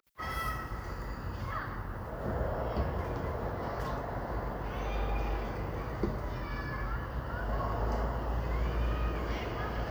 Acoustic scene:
residential area